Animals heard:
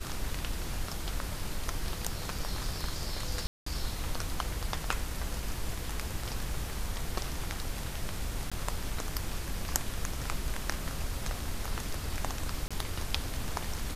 Mourning Dove, Ovenbird